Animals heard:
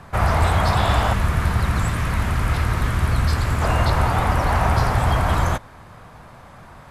Common Grackle, Red-winged Blackbird, unidentified bird